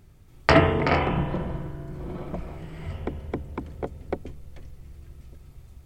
door spring06
Contact mic on a door with a spring
metal, spring, metallic, boing, piezo, twang, birds